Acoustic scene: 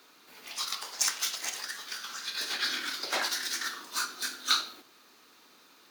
restroom